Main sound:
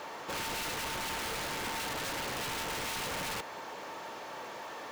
pump